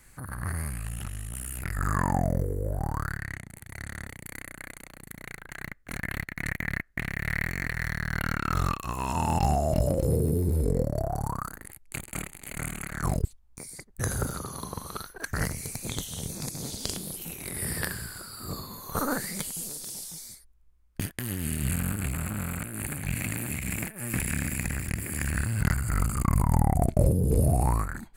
Vocal squish noises
effects, gurgle, human, Mouth, vocal, weird, wet